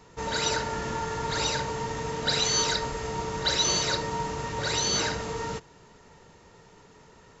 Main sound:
slide rail